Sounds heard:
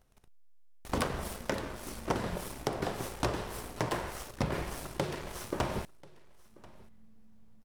footsteps